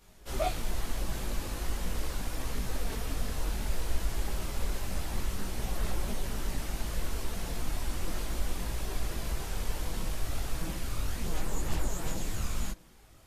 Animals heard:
Black-and-white Warbler